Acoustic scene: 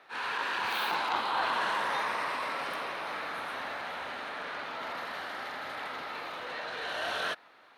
street